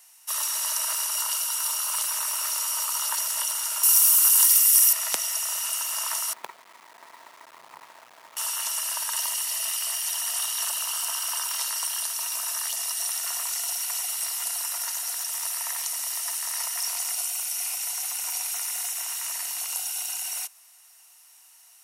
aspirin tablet dissolves in water
the sound of an aspirin tablet dissolving in water
aspirin, water, dissolves, tablet